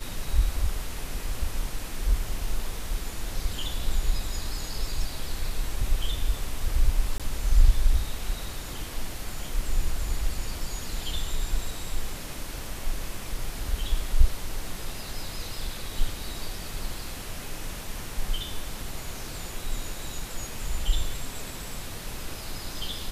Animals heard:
Golden-crowned Kinglet, Mountain Chickadee, Red-breasted Nuthatch, Western Tanager, Yellow-rumped Warbler